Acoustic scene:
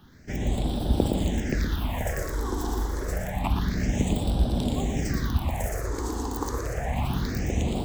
street